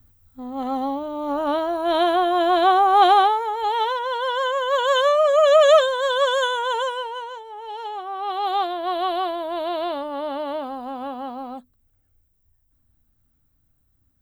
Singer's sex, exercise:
female, scales